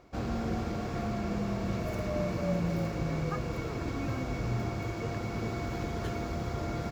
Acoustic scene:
subway